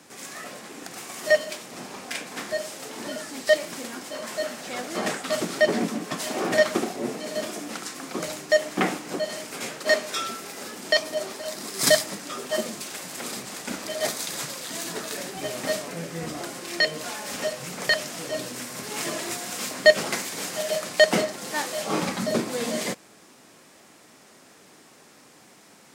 Beeps barcode reader 1
Beeps from several barcode readers in a supermarket which create a delay audio effect. Voices with Milton Keynes UK accents. Sound recorded in Milton Keynes (UK) with the Mini Capsule Microphone attached to an iPhone.
ambience, barcodes, beeps, field-recording, supermarket